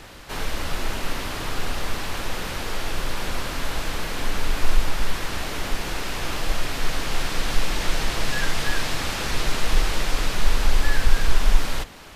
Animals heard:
Blue Jay